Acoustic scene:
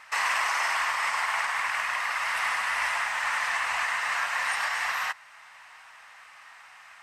street